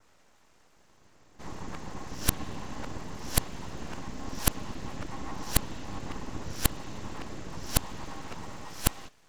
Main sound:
valve